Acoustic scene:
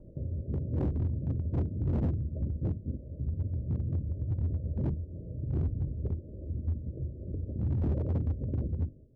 residential area